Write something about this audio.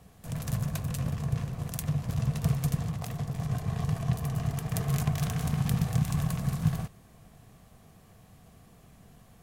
Chiminea Fire
Burning dry pine needles in a ceramic chiminea. highway noise in background. Door opens and closes at end of recording. Recorded with a Rode Nt-4 microphone, Sound Devices MixPre preamp into a Sony Hi-Md recorder.
sound-effect, chiminea, fire, foley, burning